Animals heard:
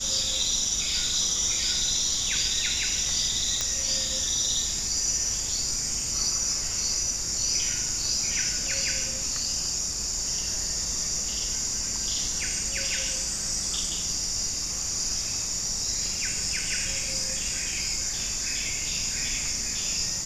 Black-faced Antthrush, Buff-breasted Wren, Ruddy Quail-Dove